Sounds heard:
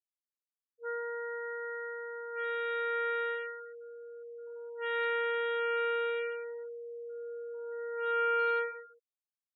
wind instrument and woodwind instrument, musical instrument, music